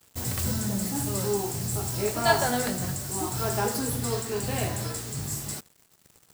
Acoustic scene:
cafe